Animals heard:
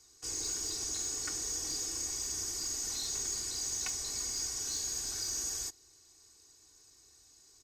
Buff-throated Woodcreeper